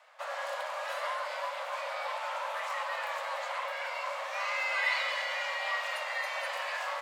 COMMERCIAL CENTER HERON CITY GENERAL AMBIENCE BARCELONA
Commercial Centre Heron City in Barcelona Catalunya
shopping, kids, people, playing, commercial, centre, ambience